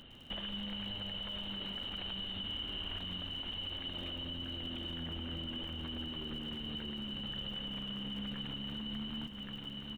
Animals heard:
White-eared Ground-Sparrow